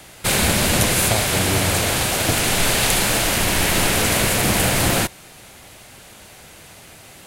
burza loud and clear
2:28 of pouring rain and storm with few far strikes.